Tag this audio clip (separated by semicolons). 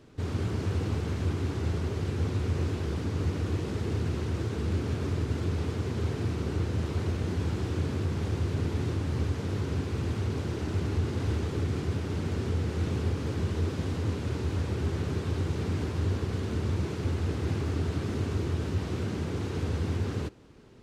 field-recording; Nature; oregon; stream; waterfall